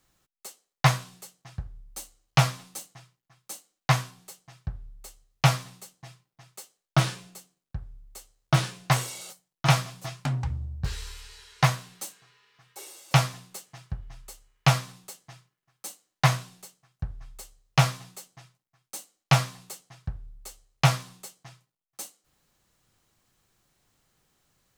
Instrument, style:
drum kit, country